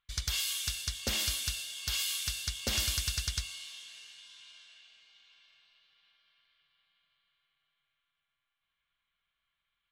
Death Metal Drums 1
brutal, core, cymbal, death, drums, metal, slam, snare